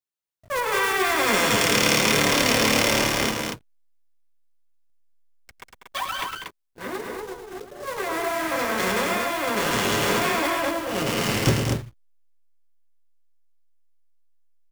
Door-Wooden-Squeak-0010
This is the sound of a common household door squeaking as it is being opened or closed.
This file has been normalized and most of the background noise removed. No other processing has been done.
Squeak, Creak, Door, Groan, Wooden